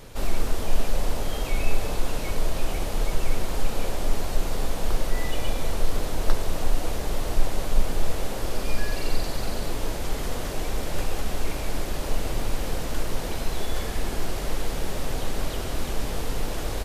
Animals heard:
American Robin, Pine Warbler, Wood Thrush